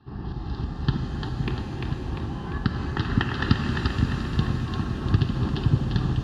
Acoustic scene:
park